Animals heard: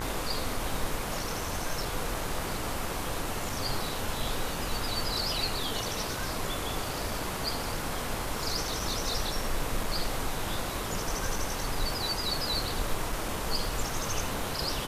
Dusky Flycatcher, MacGillivray's Warbler, Mountain Chickadee, Mountain Quail, Yellow-rumped Warbler